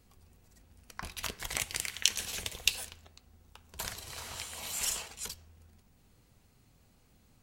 Plastic wrapping being dragged over a wooden board. There are at least
ten movements after each other, faster and slower. Recorded with a Mono
directional microphone. Not processed.